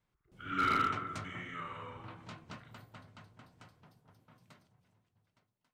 let me out 1
This is a sound I done for a game, a demonic voice with banging calling to be let out. Anyone can use my sounds, it would be nice to hear from you, although I know leaving messages can be a pain so I forgive you if you don't lol.
Horror, Trapped, Banging, Monster, demonic, Scary